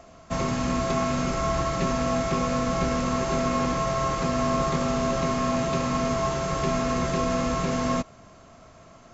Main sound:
slide rail